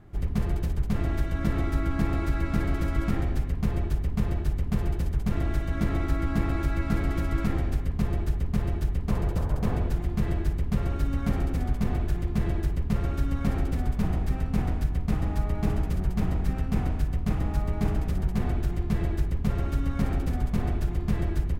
Lurker of the Depths (Cinematic Music)
Made 100% on LMMS Studio.
Instruments: Strings, drums, brushes, choir, crash.
ACTION, ADVENTURE, CHASE, CINEMATIC, EPIC